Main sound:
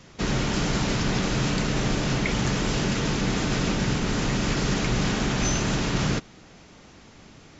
pump